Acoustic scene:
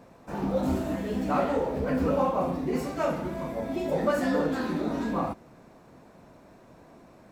cafe